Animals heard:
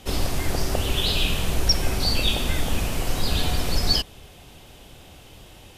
Chestnut-sided Warbler, Hairy Woodpecker, Red-eyed Vireo